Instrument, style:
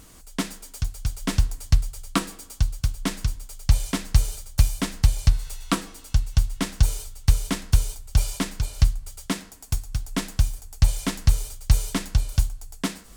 drum kit, rock